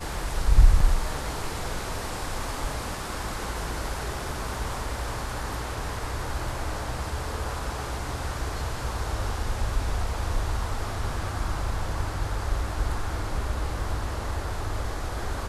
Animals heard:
unidentified bird